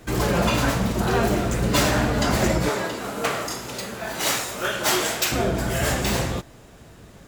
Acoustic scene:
restaurant